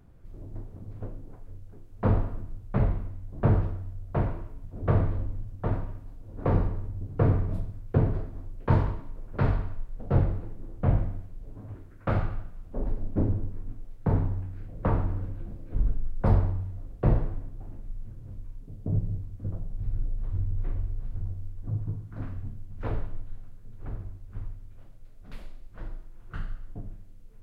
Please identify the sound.
Binaural field-recording of my upstairs neighbors stomping from early in the morning until late in the afternoon. The recording is made in the bathroom, so, you can hear an interesting reverb and resonances.
binaural, stomp, neighbors, field-recording